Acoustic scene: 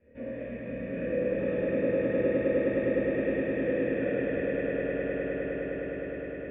cafe